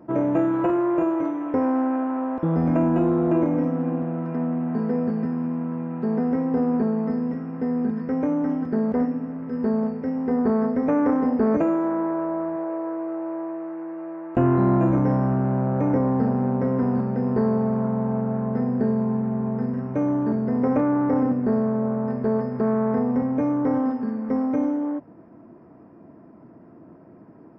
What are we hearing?
KEY-MELODY
a key melody
keys, melody, jingle, music